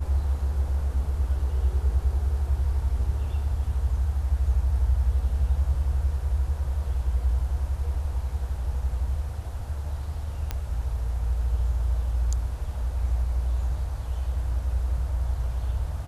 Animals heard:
Red-eyed Vireo